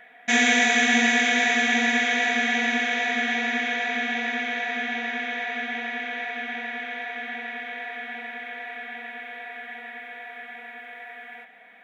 sad scream2 fx
scream, sounddesign, ghost